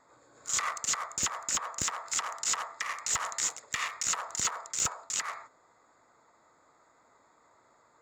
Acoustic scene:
kitchen